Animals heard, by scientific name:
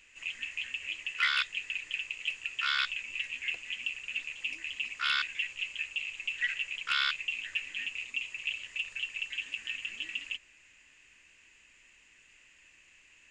Boana bischoffi, Leptodactylus latrans, Scinax perereca